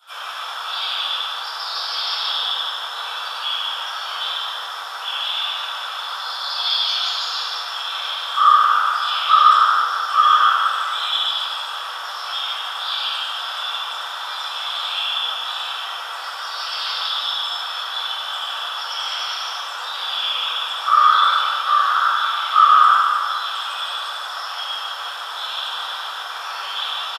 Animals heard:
American Crow, Black-throated Blue Warbler, Chestnut-sided Warbler, Mourning Warbler, Red-eyed Vireo, Rose-breasted Grosbeak, Veery